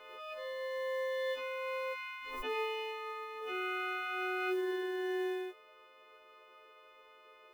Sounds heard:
bowed string instrument, musical instrument, music